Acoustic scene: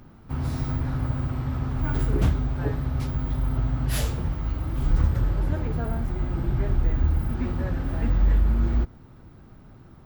bus